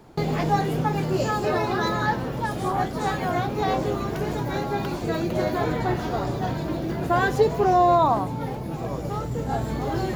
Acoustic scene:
crowded indoor